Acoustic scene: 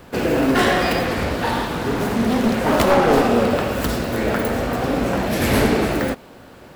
subway station